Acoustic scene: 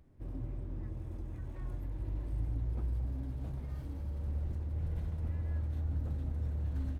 bus